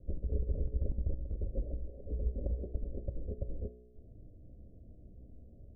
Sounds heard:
computer keyboard, typing, domestic sounds and home sounds